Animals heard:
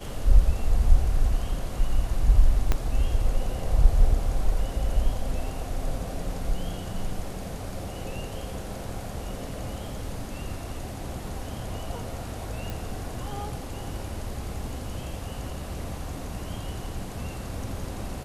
Canada Goose